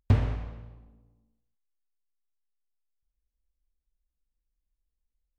A clean HQ Timpani with nothing special. Not tuned. Have fun!!
No. 2